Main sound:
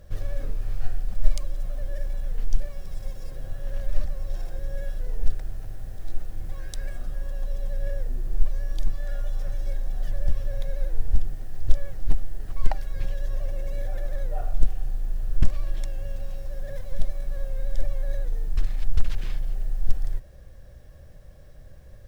mosquito